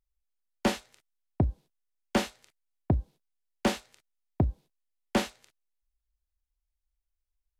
Very simple kick drum and snare 80bpm rock beat with a degraded vinyl sound.
Made with Loopmaster samples mixed in Ableton.